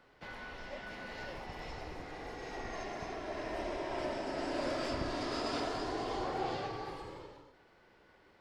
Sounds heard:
fixed-wing aircraft and airplane, aircraft, vehicle